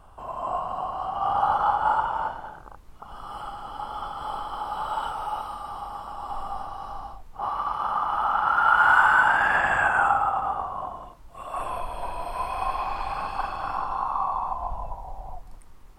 Ghost Breath
Some horror sounds I recorded.
Thanks very much. I hope you can make use of these :)
breathing, creepy, creepy-breathing, disturbing, evil, ghost, ghost-breathing, ghostly, ghostly-breathing, haunting, horror, scary, scary-breathing